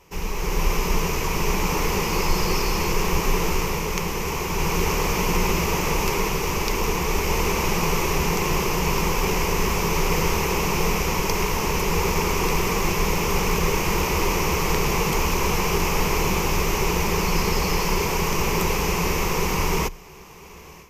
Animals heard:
Yellow-rumped Warbler